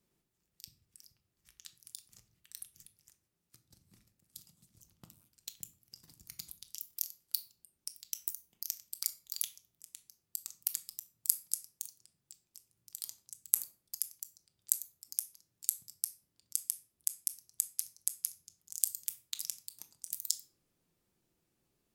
pillboardplastic handlingnoises tear
The board where the pills are held is handled. In the end the board is slowly teared thread by thread.
board, foley, handling, medicine, pill